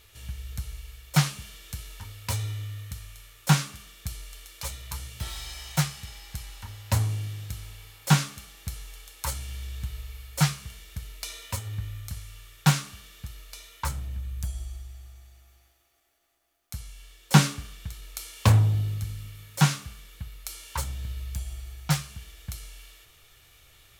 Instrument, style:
drum kit, soul